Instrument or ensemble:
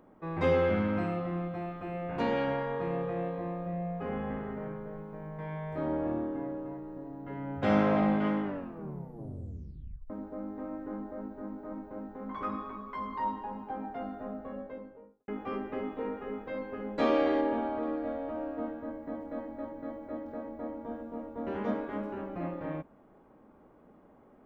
solo piano